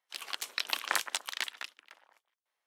Sound of small rocks hitting the ground. This is a mono one-shot.